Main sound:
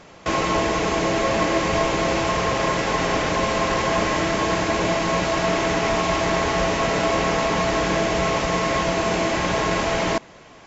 fan